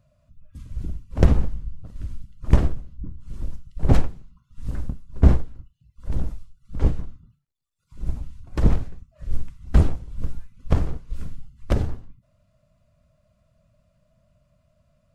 Huge wing flaps for bird, dragon, dinosaur.
The sound of huge flapping wings. Bed sheets recorded with Oktava mk012 + Zoom F3.
dinosaur, dragon, flap, flapping, flight, fly, flying, monster, wing, wings